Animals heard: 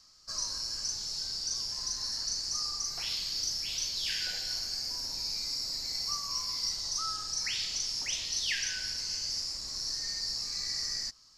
Black-faced Antthrush, Dusky-capped Greenlet, Hauxwell's Thrush, Purple-throated Fruitcrow, Red-necked Woodpecker, Screaming Piha, Wing-barred Piprites